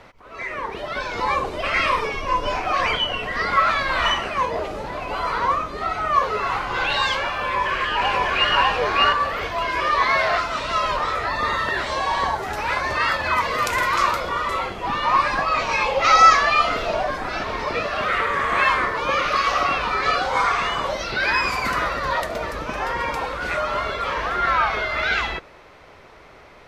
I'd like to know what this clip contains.
Children's Playground
playing, screaming, kid, kids, school-yard, playground, child, kindergarten, play, shouting, children